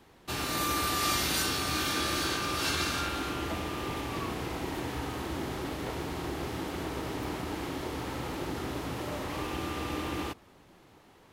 Smaller bench saw with wood dust extractor
I recorded these sounds whilst repairing a theatrical doorbell box. I used my old Edirol R09.
bench-saw, carpentry, saw, Industrial, electrical-machinery, wood-dust, extractor, sawdust